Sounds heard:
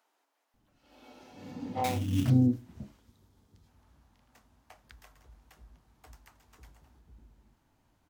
keyboard typing